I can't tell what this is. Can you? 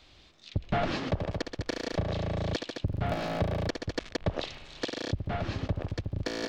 Here is a 3-bar loop at 105 beats per minute. It was created with little parts of field recordings.
glitch, beat, percussion, field-recording, loop